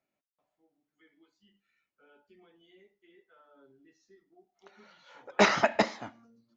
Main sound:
cough